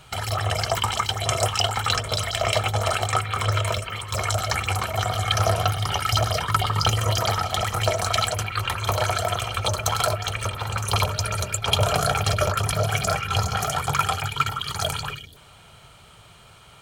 By request.
Water poured into a plastic half-gallon (about 2L) container.
AKG condenser microphone M-Audio Delta AP